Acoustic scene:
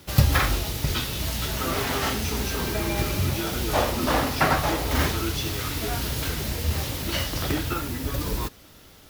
restaurant